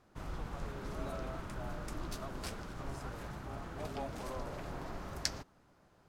street calm +hissy throaty truck pull up and idle for a while Ouagadougou, Burkina Faso, Africa
Africa, calm, idle, street, truck